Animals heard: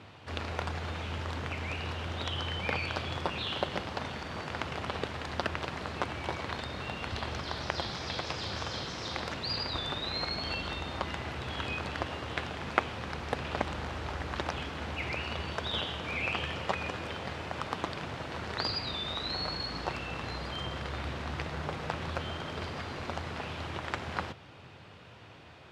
Eastern Wood pewee, Hermit Thrush, Ovenbird, Scarlet Tanager